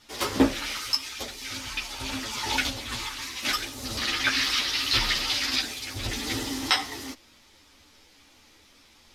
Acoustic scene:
kitchen